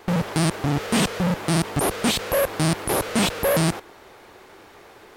Similar to other electronic percurrion loops in the pack, but a bit more glitchy.
Made with a Mute Synth 2.